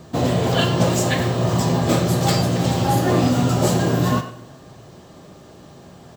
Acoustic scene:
restaurant